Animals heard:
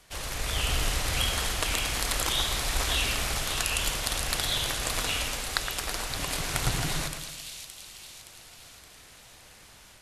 Scarlet Tanager